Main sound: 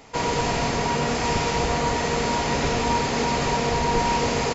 fan